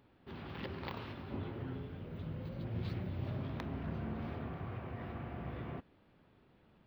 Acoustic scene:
bus